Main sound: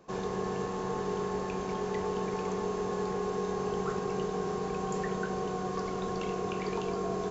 pump